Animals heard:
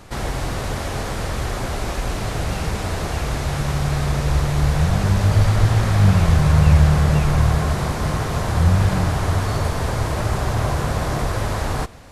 Red-winged Blackbird, unidentified bird